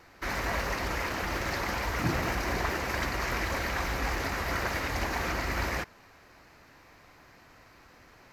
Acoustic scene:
park